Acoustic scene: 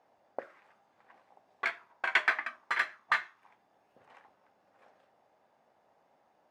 kitchen